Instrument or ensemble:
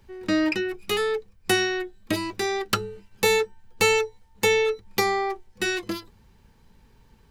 acoustic guitar